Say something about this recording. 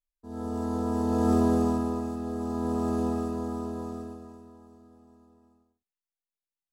Choir Sting 3
A short choir sting with synthesized female vocalists.
I'd love to see it!
choir, choral, church, cinematic, female, melodic, music, musical, singing, stinger